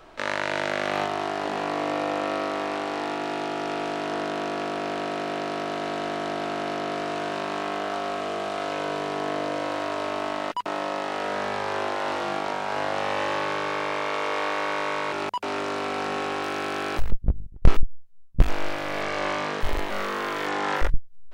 noise radio, recorded from a radio scanner Icom, in Moscow.
radio, tuning, noise